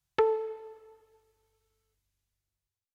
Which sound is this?
Pluck Single A WET PSS560
This is a plucky synth sound created with the Digital Synthesizer section of a Yamaha PSS560 with some added reverb from a reverb pedal. The stereo Symphonic and vibrato modes were ON.
This is part of a sample pack of Yamaha PSS560 drums and synth sounds. I would love to check it out!
80s, electronic, keyboard, lofi, loop, note, pluck, PSS560, sample, sampler, sound, synth, synthesizer, vintage, Yamaha